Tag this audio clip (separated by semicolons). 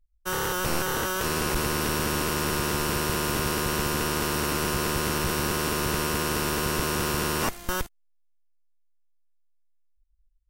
electricity; flash; internal; memory; noise; record